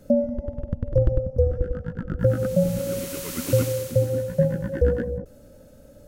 Jazz Voktebof Bells
remix, hmmm, loops, whatever, bells, clash, things, drums, retro